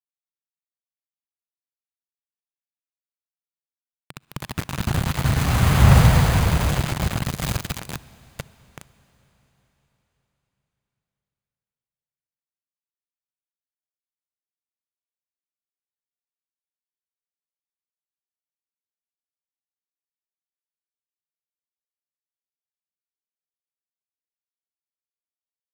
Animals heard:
Common Grackle, Gray Catbird, Red-winged Blackbird